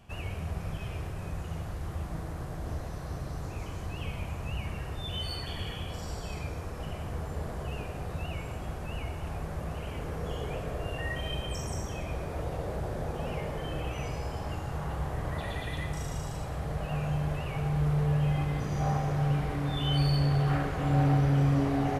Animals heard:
American Robin, Wood Thrush